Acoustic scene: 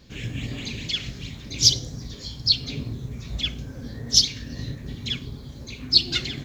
park